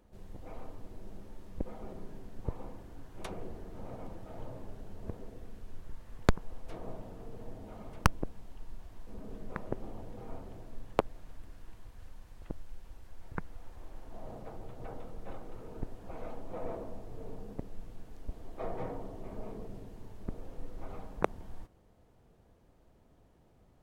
GGB tower SEE
Contact mic recording of the Golden Gate Bridge in San Francisco, CA, USA at the south tower, east leg, east face. Recorded December 18, 2008 using a Sony PCM-D50 recorder with hand-held Fishman V100 piezo pickup and violin bridge.